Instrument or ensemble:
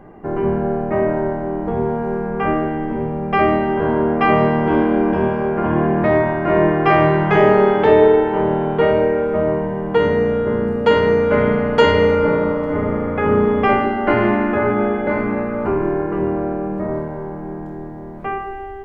solo piano